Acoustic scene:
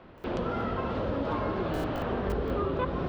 crowded indoor